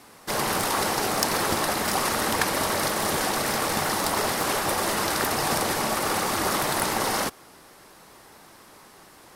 Field-recording of a stream near Rimrock WA.
field-recording, water, Stream